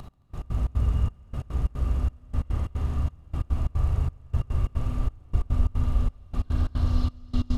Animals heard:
Ovenbird, Red-bellied Woodpecker